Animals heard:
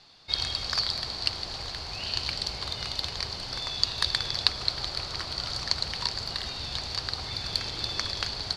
Blue Jay, Great Crested Flycatcher, Wood Thrush